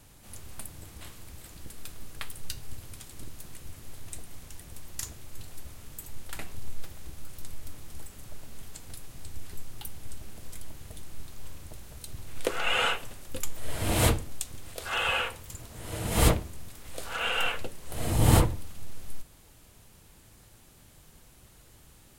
Recording of a chimney while fire is being intensified with bellows.
Fuego en la chimenea mientras es avivado con un fuelle.
Recorder: TASCAM DR40
Internal mics